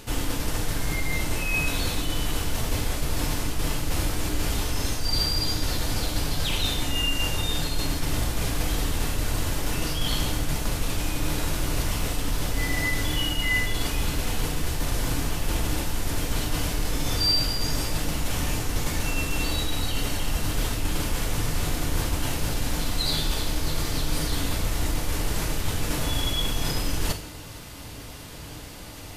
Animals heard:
Black-throated Green Warbler, Blue-headed Vireo, Hermit Thrush, Ovenbird